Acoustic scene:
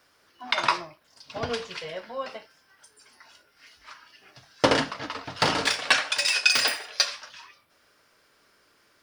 kitchen